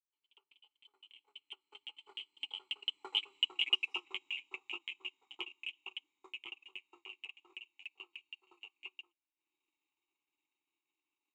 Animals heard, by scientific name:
Boana faber, Elachistocleis bicolor, Sphaenorhynchus surdus